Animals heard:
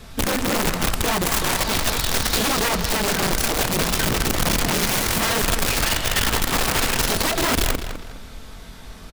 Black-throated Blue Warbler, Ovenbird